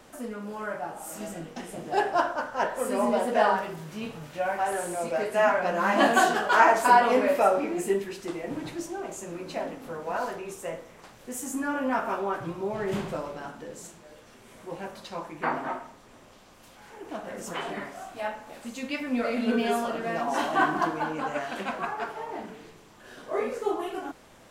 sanmiguel house chatter02
Lots of people talking in a house in San Miguel de Allende, MX
talking, speech, voices